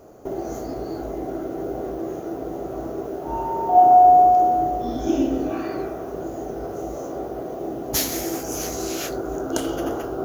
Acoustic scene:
elevator